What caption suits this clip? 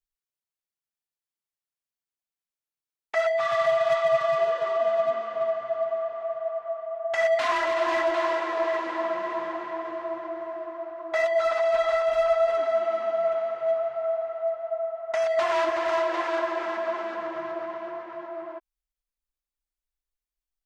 Interstate Synth Stabs
Eerie synth stabs distorted with ohmicide.
[BPM: 120]
[Key: G minor]
Reverb, synth, BPM, FX, G, Highway, 120-BPM, SFX, Minor, Techno, distorted, Ohmicide, Dark, 120, Ohm-Force, Rvb, Horror, Eerie, Loop, G-minor